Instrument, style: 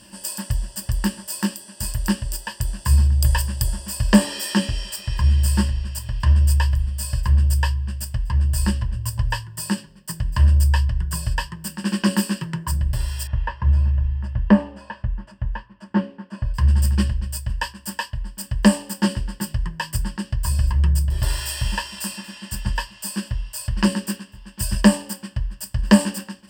drum kit, jazz